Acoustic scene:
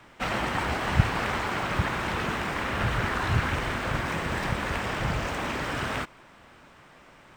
park